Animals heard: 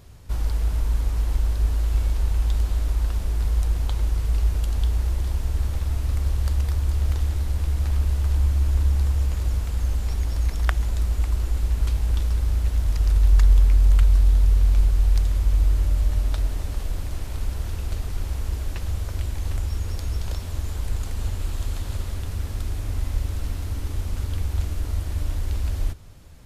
Black-and-white Warbler